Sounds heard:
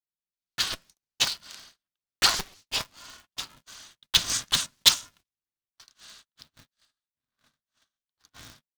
human voice, cough, respiratory sounds